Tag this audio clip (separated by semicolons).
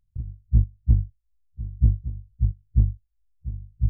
bass; moog; synth